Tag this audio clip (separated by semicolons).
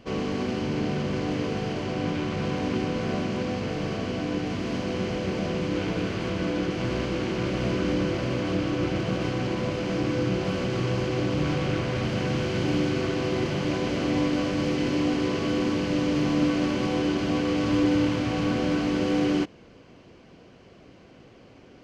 ambient; distortion; dreamy; drone; guitar; pad; shoegaze; texture